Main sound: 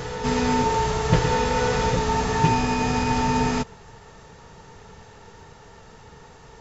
slide rail